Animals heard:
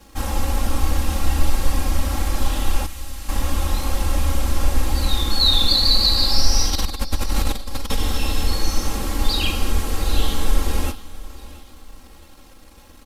Black-throated Blue Warbler, Black-throated Green Warbler, Eastern Wood pewee, Red-eyed Vireo